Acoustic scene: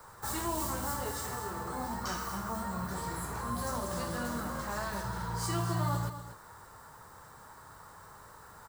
cafe